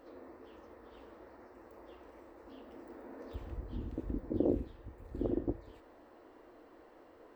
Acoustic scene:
residential area